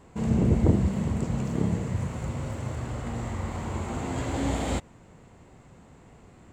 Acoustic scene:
street